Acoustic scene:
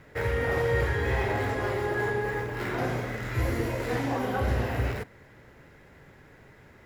crowded indoor